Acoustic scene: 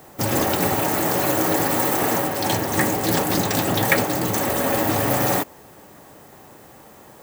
restroom